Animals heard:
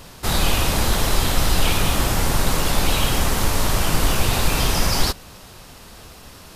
Chestnut-sided Warbler, Red-eyed Vireo